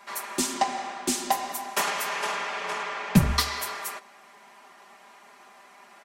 Ambient Drum+Perc loop 130bpm
An Ambient style Drum loop created by myself for a Chillout track. Has a slightly overdriven kick drum and a lot of reverb on the percussion.
Ambient, Percussion, Drum, loop, Chill, Dubstep, Chillout